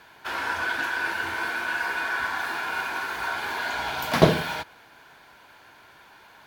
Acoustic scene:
restroom